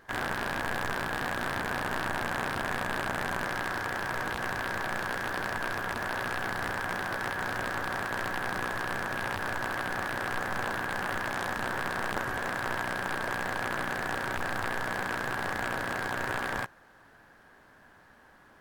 Normalized noisy PC output